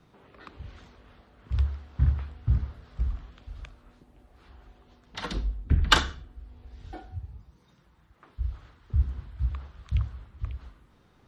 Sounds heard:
door open close, footsteps